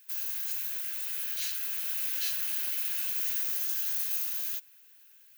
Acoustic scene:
restroom